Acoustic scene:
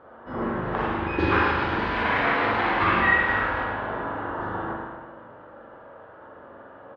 bus